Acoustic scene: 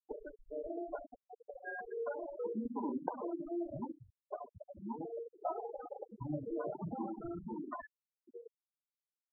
cafe